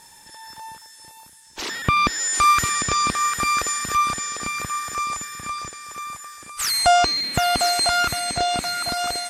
vintage radio type sounds
This is a recording of a synthesized sound that has a vintage radio feel. These are three separates sounds with a small pause between them. Synthesized using a free vst synthesizer.